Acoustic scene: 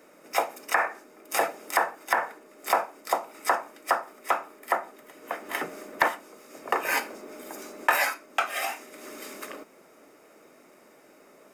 kitchen